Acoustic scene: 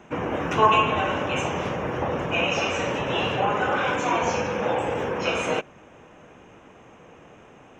subway station